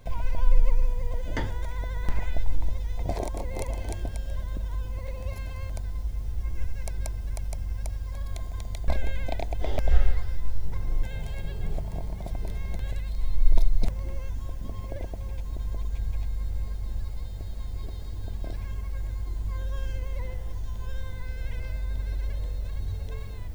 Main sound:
mosquito